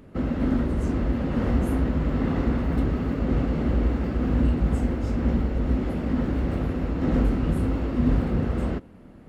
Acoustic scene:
subway